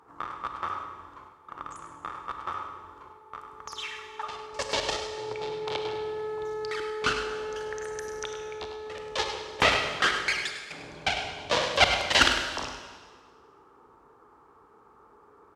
NKLD Harvestman
Created and formatted for use in the Make Noise Morphagene by Noah Kalos and Lewis Dahm.
Dual mono textures, tones and noise birthed by The Harvestman Eurorack modules, with Doepfer Spring Reverb.
eurorack, mgreel, reverb, texture, the-harvestman